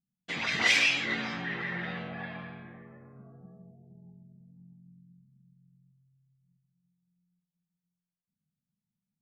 BS Wobble 13
metallic effects using a bench vise fixed sawblade and some tools to hit, bend, manipulate.